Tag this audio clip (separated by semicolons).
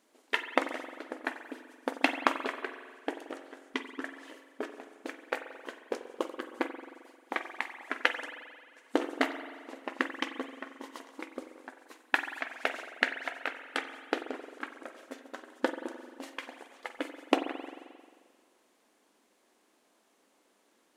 Action; Battle; Fight; Foley; Shoes; Shuffle; War